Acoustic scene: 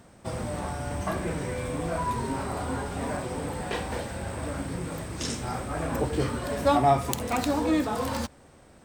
restaurant